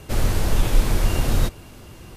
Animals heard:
Hermit Thrush, Red-eyed Vireo